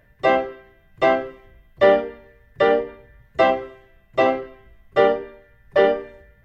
zulu 76 Gm PIANO 1
Roots rasta reggae
rasta, reggae, Roots